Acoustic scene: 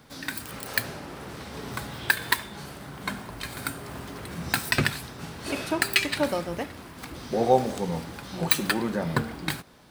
restaurant